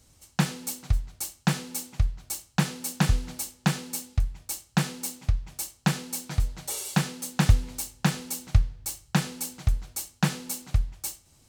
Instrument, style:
drum kit, jazz